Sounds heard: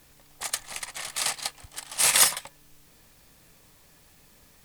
cutlery and silverware, domestic sounds and home sounds